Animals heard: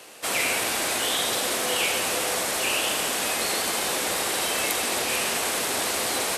Scarlet Tanager, Wood Thrush